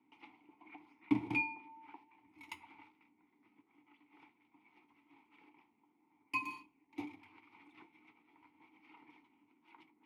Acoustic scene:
kitchen